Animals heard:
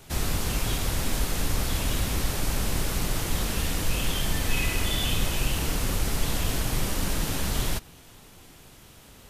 Hermit Thrush